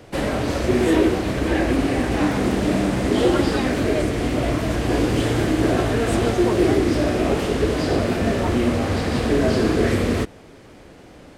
Medellin Metro Busy Frequent Walla Stereo
Ambience and walla from a Medellin's metro station with frequent trains passing by Stereo. Recorded with Zoom H3-VR.
Crowd, Walla, Waiting-Subway, Busy-Subway, Ambience, Metro